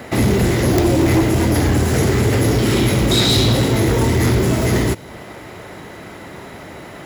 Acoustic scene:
crowded indoor